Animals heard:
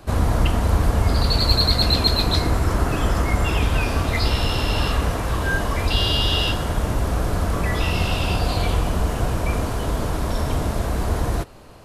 Red-winged Blackbird